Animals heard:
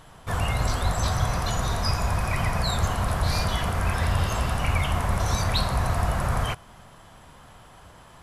Gray Catbird